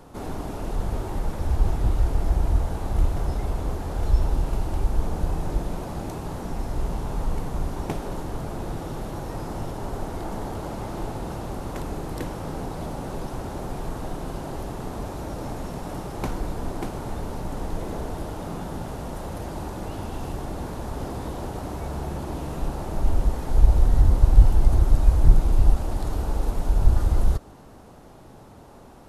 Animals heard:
Canada Goose